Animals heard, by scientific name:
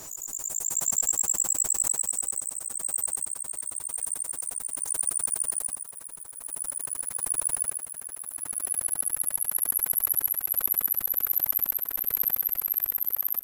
Gryllodes sigillatus